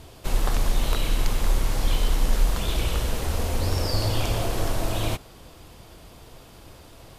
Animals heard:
Eastern Wood pewee, Red-eyed Vireo